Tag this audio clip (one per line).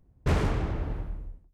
braams
hit
oneshot